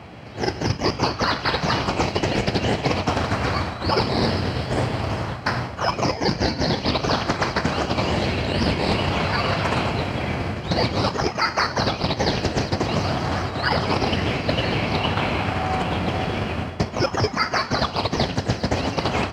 SpringBirdsNearForestCreekApril10th2013
Midwestern forests can be quite noisy during the early spring when the various neo-tropical migrants invade the woods to get fat of insects and to raise a family.
In this recording, made on the bank of a small creek situated in a ravine, you will hear various birds including, Northern Parula, Louisiana Waterthrush, an Eastern Phoebe, a Carolina Wren and an American Robin.
Recording made with my Handy Zoom H4N recorder propped up about 3 feet from the forest floor on a tripod and using the unit's internal, stereo microphones.
Enjoy
birds, field-recording, forest, louisiana-waterthrush, phoebe, robin, spring, wren